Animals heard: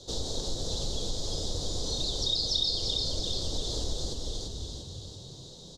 Hermit Thrush, Mourning Warbler, Red-eyed Vireo